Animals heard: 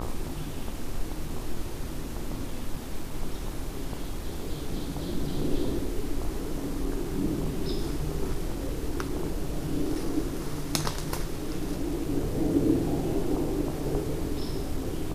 American Robin, Ovenbird